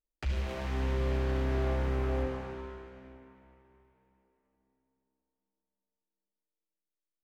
braaaam7 push tg resonance
A collection of "BRAAAMs" I made the other day. No samples at all were used, it's all NI Kontakt stock Brass / NI Massive / Sonivox Orchestral Companion Strings stacked and run through various plugins. Most of the BRAAAMs are simply C notes (plus octaves).
arrival, battle, braaam, brass, cinematic, dramatic, epic, fanfare, film, heroic, hit, hollywood, inception, movie, mysterious, orchestral, rap, scifi, soundtrack, strings, suspense, tension, trailer